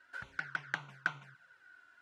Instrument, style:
drum kit, afrocuban